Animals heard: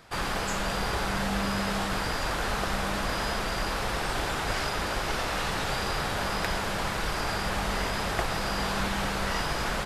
Rufous-capped Warbler